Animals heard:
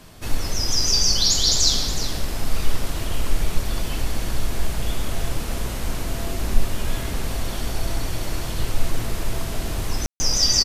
Black-throated Green Warbler, Chestnut-sided Warbler, Dark-eyed Junco, Red-eyed Vireo